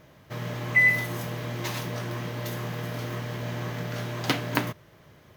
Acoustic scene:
kitchen